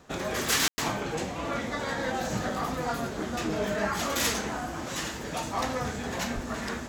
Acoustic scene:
restaurant